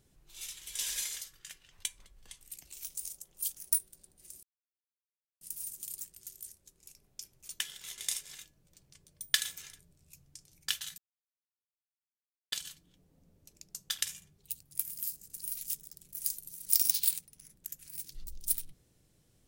Coins in Bank
Putting several coins into a piggy bank. Hearing coins jingle
coins, coins-in-piggy-bank, placing